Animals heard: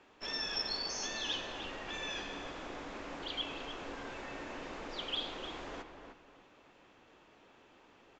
Black-throated Green Warbler, Blue Jay, Red-eyed Vireo, Wood Thrush